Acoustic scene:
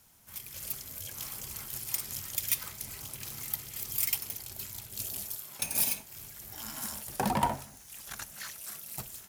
kitchen